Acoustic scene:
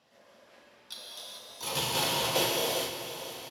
kitchen